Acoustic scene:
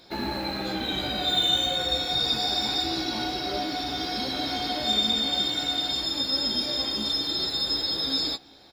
subway station